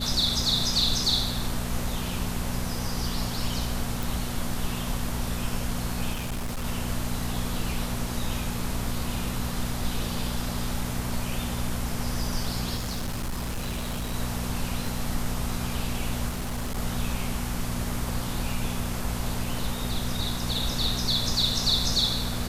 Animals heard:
Chestnut-sided Warbler, Ovenbird, Red-eyed Vireo